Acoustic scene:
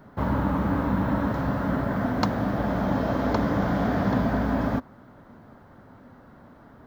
residential area